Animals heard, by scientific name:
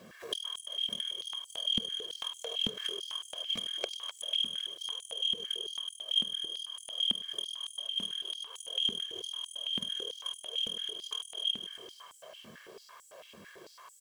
Oecanthus pellucens